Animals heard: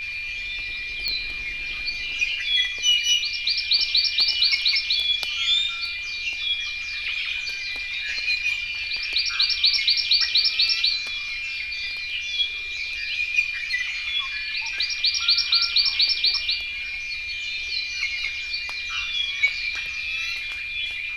Apapane, Hawaii Amakihi, Iiwi, Warbling White-eye